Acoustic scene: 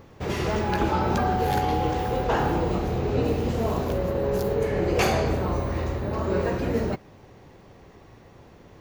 cafe